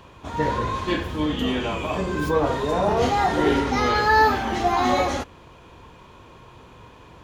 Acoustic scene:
restaurant